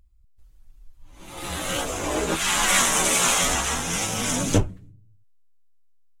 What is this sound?
warp-optimized
A warping sound I used to create a time machine effect.
Recorded with AT2050 in a soundbooth - high SNR.
Transformed in Reaper.
transformation, swoosh, space, time-machine, warp